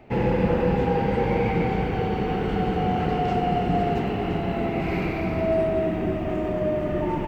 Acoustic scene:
subway